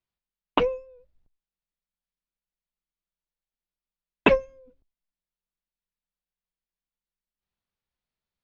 8 Cartoon, Bing Vocal, Hammer On Anvil :01 4001 8-2 Cartoon, Bing Vocal, Hammer O
Human saying Bing, Ping and Ding.
human, vocal, pop, request, voice